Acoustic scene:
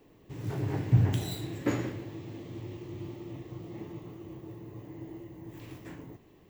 elevator